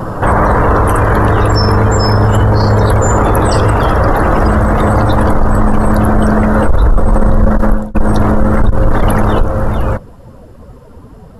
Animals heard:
Northern Cardinal, Song Sparrow